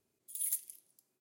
Keys Handling 2
The enjoyable and satisfying clinking symphony of handling keys on a ring